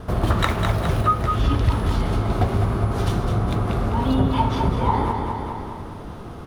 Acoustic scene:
elevator